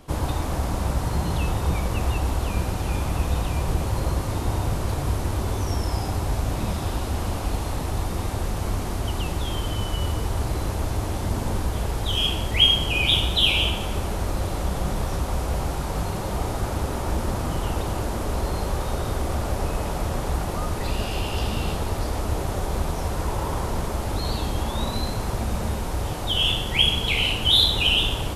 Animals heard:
Baltimore Oriole, Eastern Wood-Pewee, Red-winged Blackbird, Scarlet Tanager